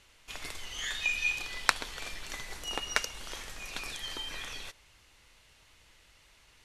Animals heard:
Iiwi